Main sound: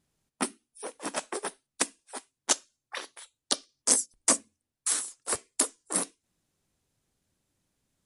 snoring